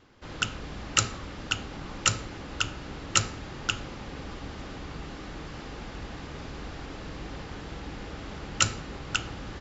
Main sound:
valve